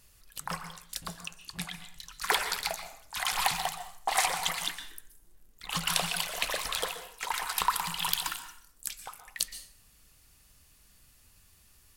sink water washing splishing splashing open washbasin vanity basin
Played a little bit in the bathroom washbasin.
Hope you like it.
bathroom, splish, sink, washing, dripping, tap, dripple, bath, faucet, splash, drip, water, drain, washbasin, running